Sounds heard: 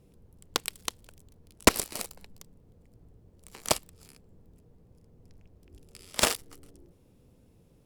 crack